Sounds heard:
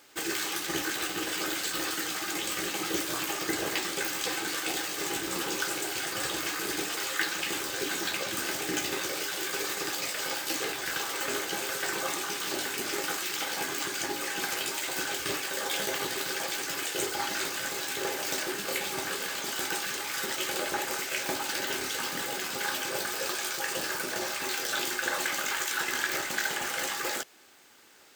running water